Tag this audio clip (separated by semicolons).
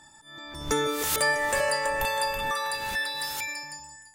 sound; startup; s-series; galaxy; Samsung